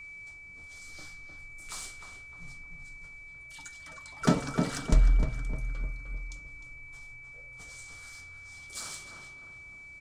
tlf-water scoops 01
Scooping water with a metal can